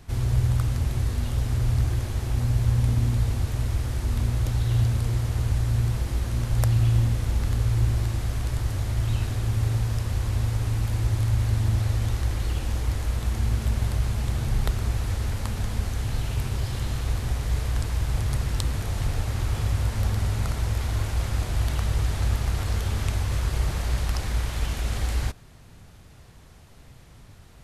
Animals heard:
Red-eyed Vireo